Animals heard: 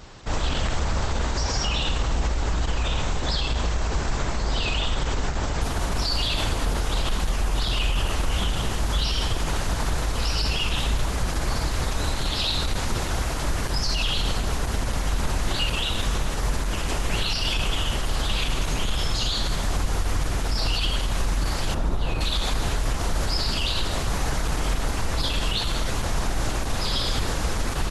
Black-throated Green Warbler, Eastern Wood pewee, Red-eyed Vireo, Scarlet Tanager